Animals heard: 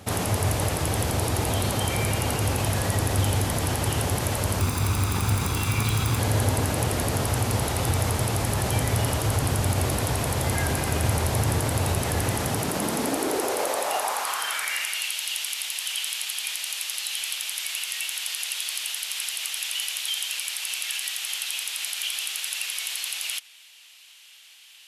Wood Thrush